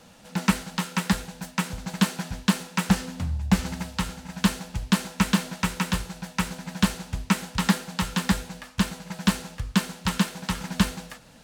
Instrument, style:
drum kit, neworleans